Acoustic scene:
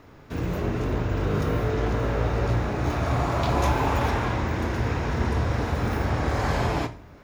street